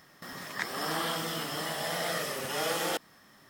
A drone launching. Recorded with my iPhone. Amplified in Audacity.